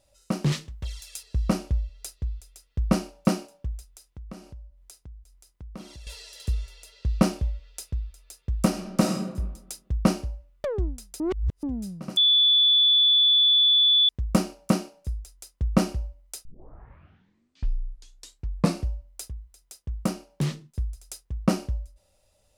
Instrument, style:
drum kit, neworleans